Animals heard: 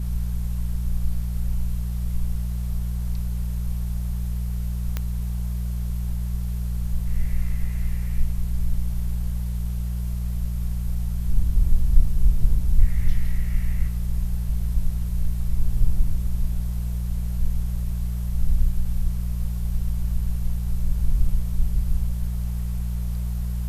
Clark's Nutcracker, unidentified bird